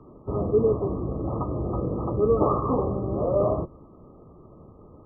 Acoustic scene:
restaurant